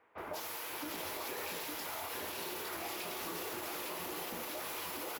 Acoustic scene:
restroom